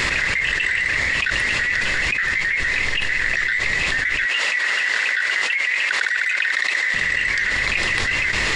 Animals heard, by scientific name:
Boana bischoffi, Sphaenorhynchus surdus